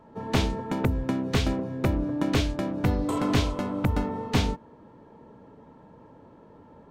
gear infinite 010 - electronic loop mode.
house, mode, infinite, synth, club